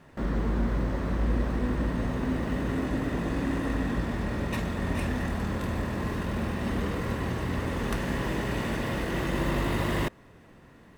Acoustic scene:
residential area